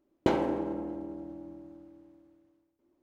Recordings of different percussive sounds from abandoned small wave power plant. Tascam DR-100.
ambient, fx, hit, drum, percussion